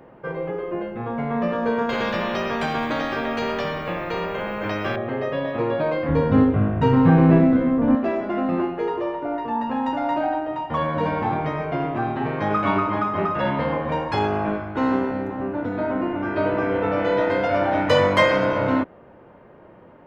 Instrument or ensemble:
solo piano